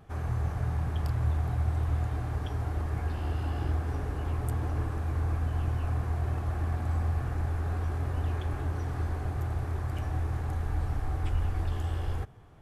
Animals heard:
Baltimore Oriole, Red-winged Blackbird